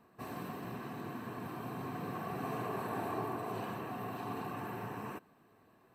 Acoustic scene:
street